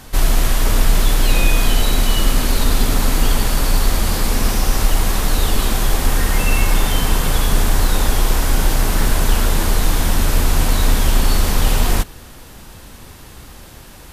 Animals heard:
Blue-headed Vireo, Hermit Thrush, Northern Parula, Red-winged Blackbird